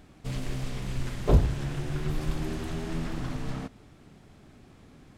Parkeringen Willys
A recording outside the local food store at the parking lot. Recorded in stereo